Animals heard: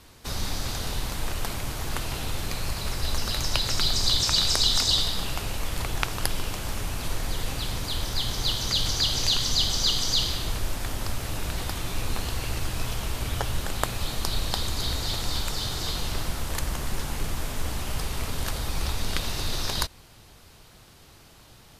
Ovenbird